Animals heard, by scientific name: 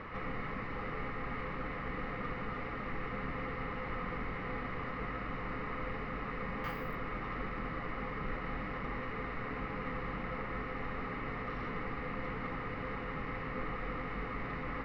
Isophya obtusa